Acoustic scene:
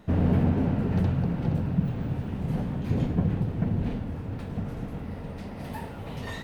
bus